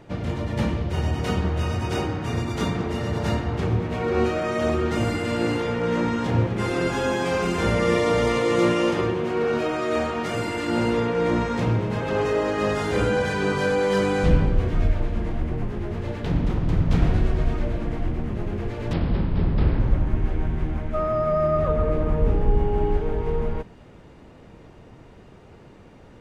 A song I made that can be used as a soundtrack
soundtrack, theme, epic, trailer, movies, song